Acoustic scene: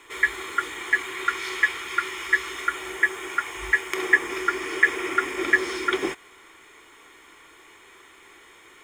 car